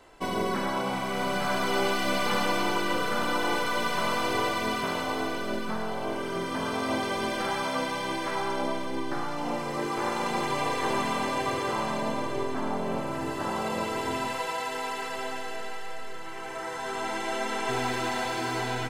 Keys and pads, made on Music Maker virtual synthesizer with midi files. Pads repeat three times with a different harmony of keys and pads each time. A touch of disharmony for tension in C major with e and a minor.